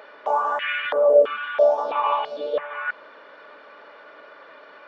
filtered pad stab
A short filtered pulsing pad.
Good for dub, house and ambient.
All my own work.
filtered, effect, ambient, soundscape